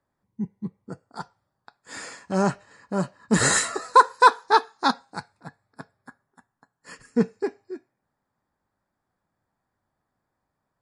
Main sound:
laughter